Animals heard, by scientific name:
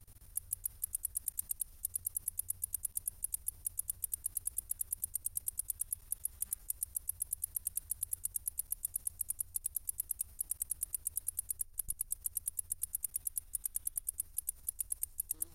Decticus albifrons